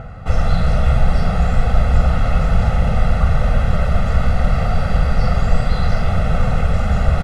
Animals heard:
Orange-billed Nightingale-Thrush